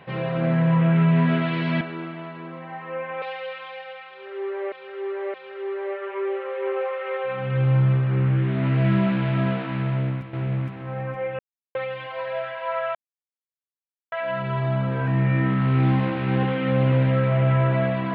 ambiance loop 2
ambiance, ambient, atmosphere, calm